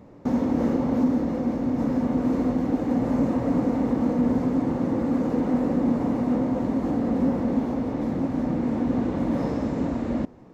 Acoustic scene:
subway